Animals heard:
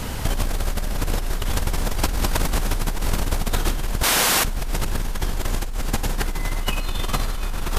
Hermit Thrush, Red-winged Blackbird